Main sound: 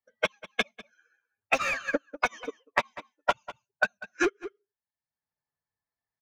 cough